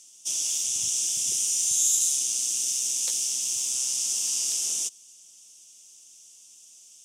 Singing Cicadas, + other insects buzzings and some wind near the end. PCM-M10 recorder with internal mics. Recorded on the Hoyazo de Nijar (Almeria, S Spain), an old volcano in the sub-desert area surrounding the Cabo de Gata
drought, arid, dry, Spain